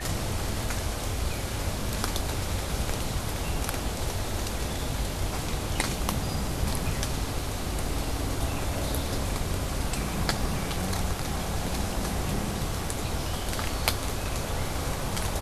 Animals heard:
unidentified bird